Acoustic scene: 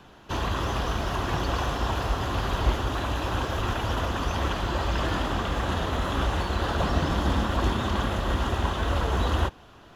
park